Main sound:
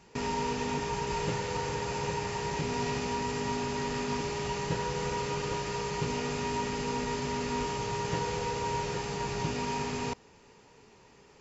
slide rail